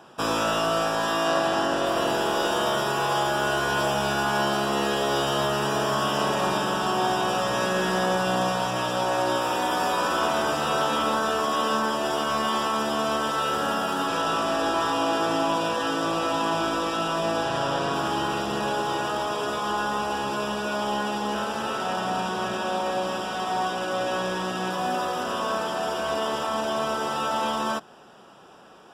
VCV Rack patch
ambient, cinematic, digital, drone, electronic, loop, modular, pad, soundscape, space, synth, synthesizer